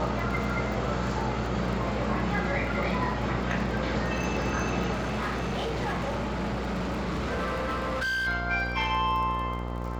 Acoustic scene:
elevator